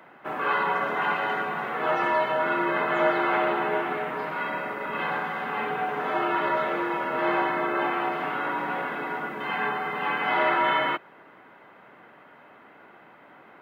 20071229.bells.fadein.16bit
Seville's cathedral bells fading in. The sound was recorded 1 km away from source as reflected by a high wall. Changes in volume are caused by changes in wind direction.
church-bells, pealing